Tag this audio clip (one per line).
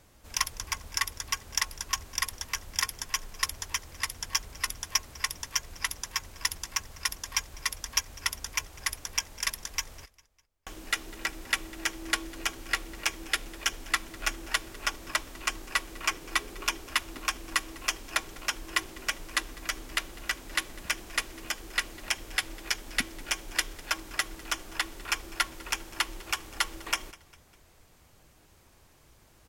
clock
tick
ticking